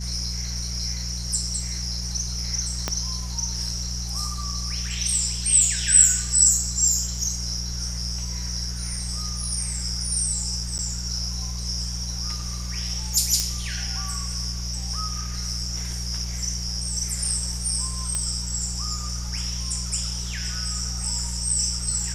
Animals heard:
Gray Antbird, Screaming Piha, Thrush-like Wren, unidentified bird